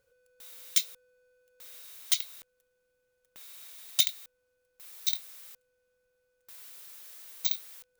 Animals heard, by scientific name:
Poecilimon superbus